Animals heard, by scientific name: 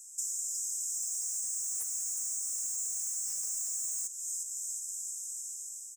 Poecilimon hoelzeli